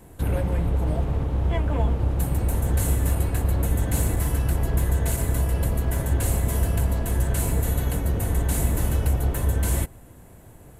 110801-danish radio1
01.08.11: the second day of my research on truck drivers culture. Inside the truck cab during road. Somewhere in Denmark on the motorway. Sounds of Danish radio (talks, music),engine in the backround.ambience.
field-recording, danish, truck, cab